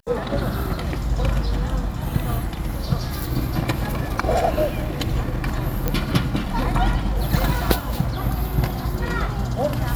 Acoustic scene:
park